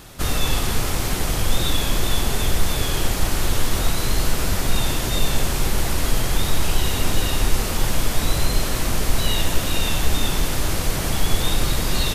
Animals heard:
Blue Jay, Eastern Wood pewee, Ovenbird